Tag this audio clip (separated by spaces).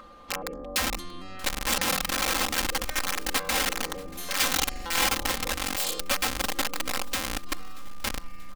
modular digital beat bass